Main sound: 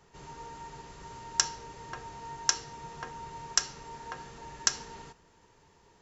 valve